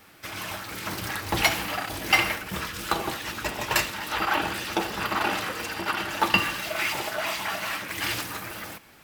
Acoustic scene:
kitchen